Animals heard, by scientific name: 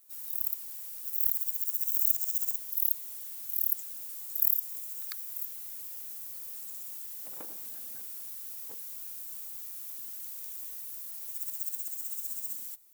Omocestus bolivari